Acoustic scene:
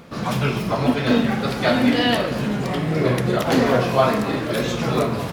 crowded indoor